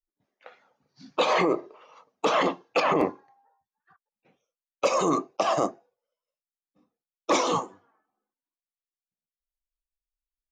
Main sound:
cough